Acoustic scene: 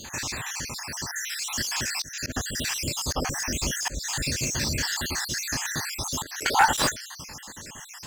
kitchen